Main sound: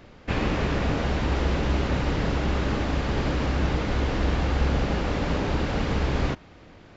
fan